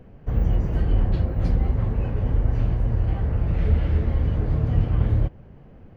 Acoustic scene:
bus